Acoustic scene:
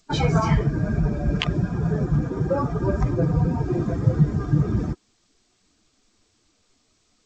subway